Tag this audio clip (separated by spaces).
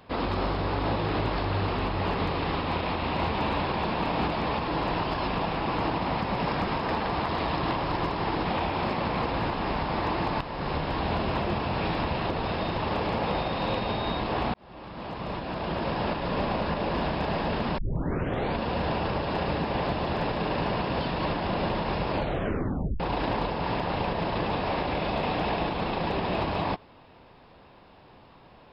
Traffic Cars Transport Automobiles Wet Lorries Rainy Town